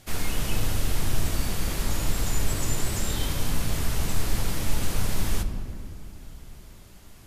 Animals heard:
Black-throated Green Warbler, Blackburnian Warbler, Blue-headed Vireo, Swainson's Thrush